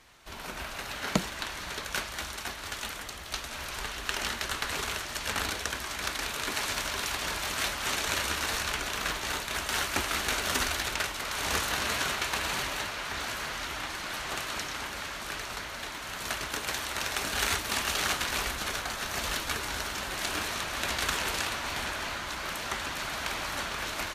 Hail Nepal 3500 m
hail falling in Nepal, recorded from inside of a lodge, recorded on iphone
hail, interior, Nepal